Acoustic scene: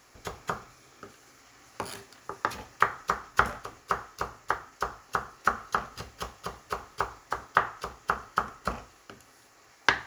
kitchen